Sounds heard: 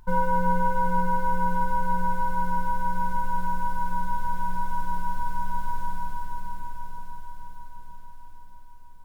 musical instrument, music